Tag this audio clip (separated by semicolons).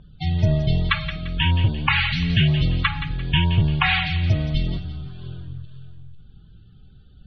loop; sad; electronic; piano; industrial; rhythmic; music; 124-bpm